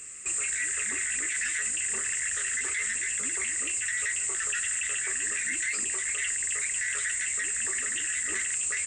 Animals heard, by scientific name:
Boana bischoffi, Boana faber, Dendropsophus minutus, Leptodactylus latrans, Sphaenorhynchus surdus